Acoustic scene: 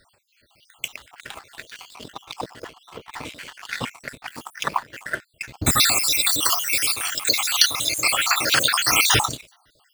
kitchen